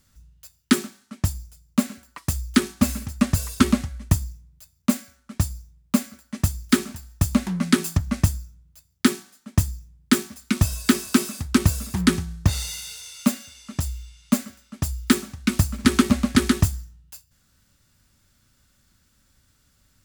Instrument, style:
drum kit, funk